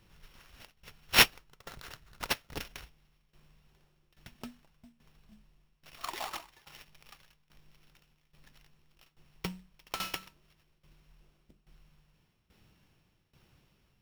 Drinking soda
This is a sound recorded by a studio-mic. I made it by using a bottle and a glass.
drink, drinking